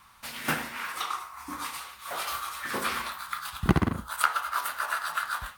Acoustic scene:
restroom